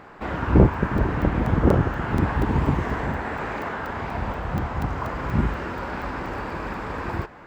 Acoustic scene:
street